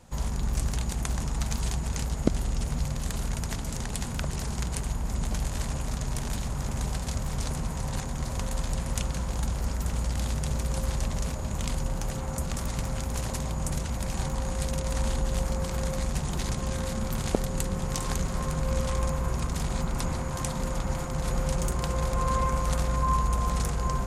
Sounds of the city and suburbs recorded with Olympus DS-40 with Sony ECMDS70P. Rain water runing down a spout from the roof of a building on to a bush after it rained.
drain, field-recording, street, traffic, rain